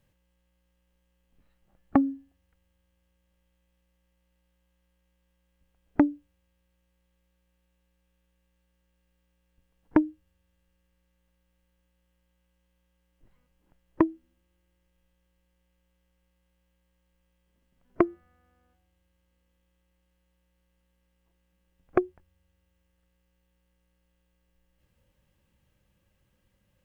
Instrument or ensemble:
electric guitar